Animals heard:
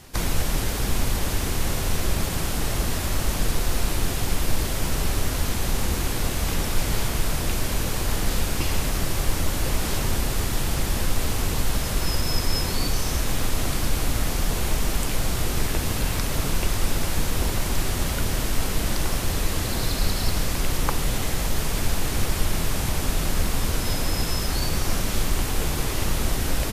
Black-throated Blue Warbler, Black-throated Green Warbler